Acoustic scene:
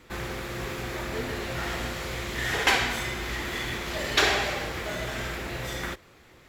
restaurant